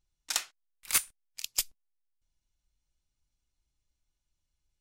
I made my reload sound with blackjack and sounds.